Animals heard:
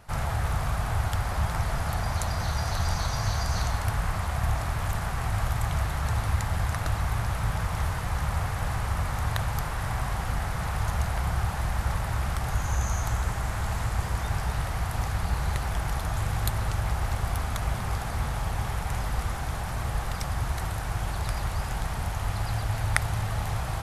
American Goldfinch, Blue-winged Warbler, Ovenbird